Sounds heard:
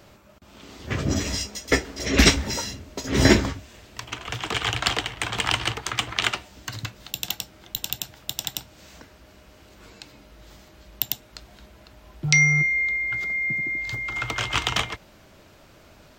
keyboard typing, phone ringing